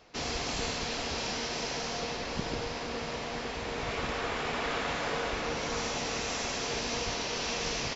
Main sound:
fan